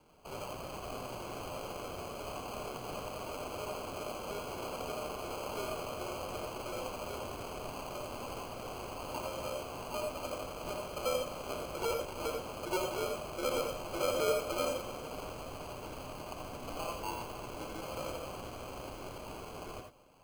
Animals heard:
American Robin, Canada Goose